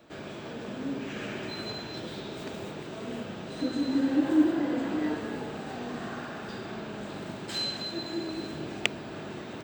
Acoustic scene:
subway station